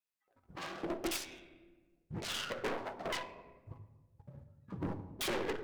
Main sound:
cough